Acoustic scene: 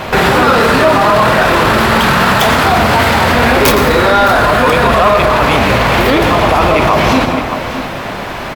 restaurant